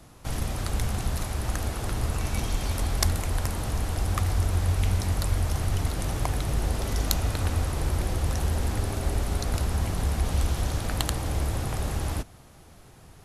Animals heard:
Wood Thrush